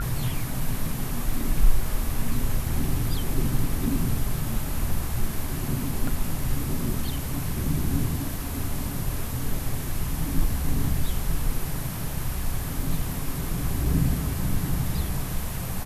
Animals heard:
Gray-crowned Rosy-Finch